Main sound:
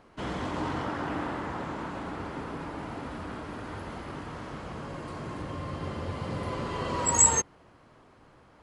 bus